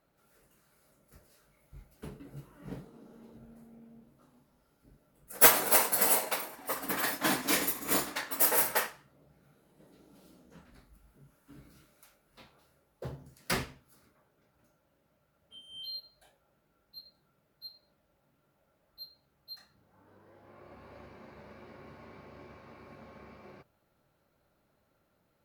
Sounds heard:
cutlery dishes, footsteps, microwave, wardrobe drawer open close